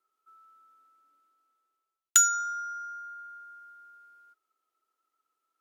Sampled a toy Glockenspiel. C Major scale. Each note runs for 2 bars set to 120bpm. Enjoy!